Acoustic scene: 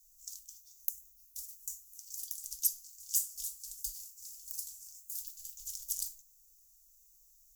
restroom